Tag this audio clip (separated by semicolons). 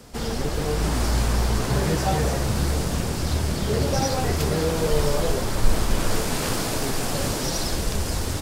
bird; countryside; forest; nature; village